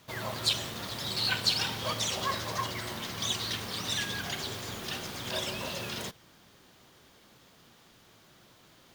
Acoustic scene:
park